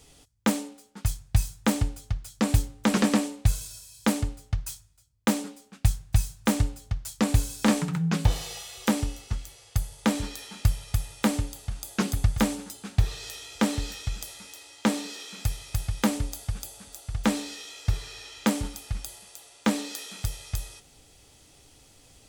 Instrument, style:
drum kit, funk